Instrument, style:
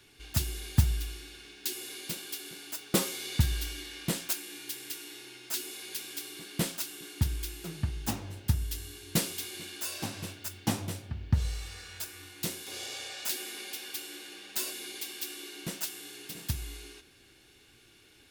drum kit, jazz